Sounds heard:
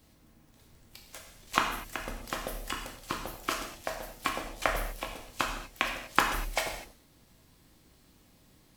run